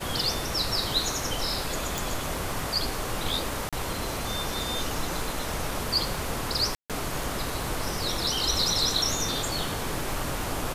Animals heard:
Dusky Flycatcher, Fox Sparrow, MacGillivray's Warbler, Mountain Chickadee